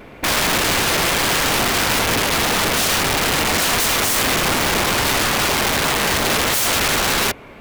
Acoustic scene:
subway